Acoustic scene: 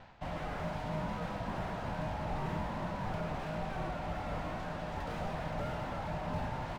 restaurant